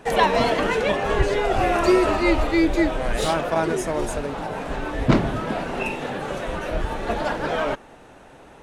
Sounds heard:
crowd, fireworks, human group actions, explosion